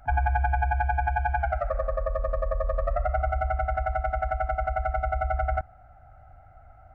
drum and bass synth loop dnb 170 BPM FM wobble